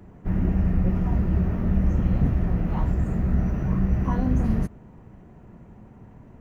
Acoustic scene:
bus